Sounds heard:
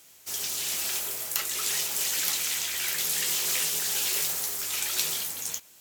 bathtub (filling or washing), domestic sounds and home sounds